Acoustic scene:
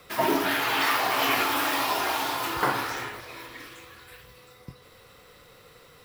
restroom